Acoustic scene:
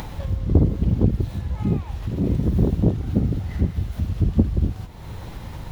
residential area